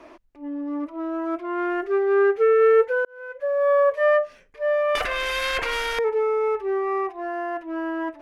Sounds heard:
wind instrument and woodwind instrument, musical instrument, music